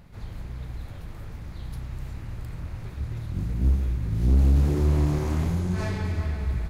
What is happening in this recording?
Stereo binaural recording of a busy city street in the middle of the day.
city, atmosphere, ambience, field-recording, traffic, street, binaural, stereo